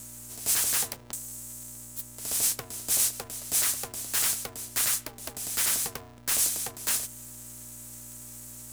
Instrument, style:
drum kit, soul